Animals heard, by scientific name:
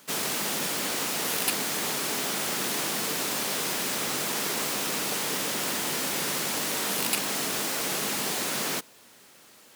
Poecilimon gracilis